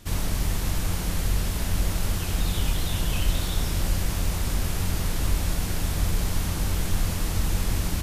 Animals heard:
Purple Finch